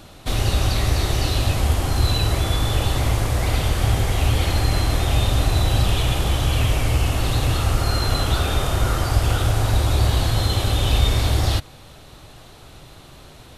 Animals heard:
American Crow, Black-capped Chickadee, Ovenbird, Red-eyed Vireo, Veery